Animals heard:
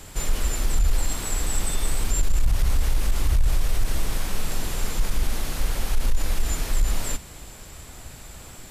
Golden-crowned Kinglet, Mountain Chickadee